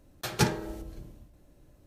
Metal Container Shut
a tin metal container closing
container, metal, metallic, shut, tin